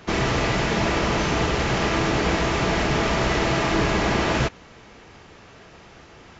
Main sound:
fan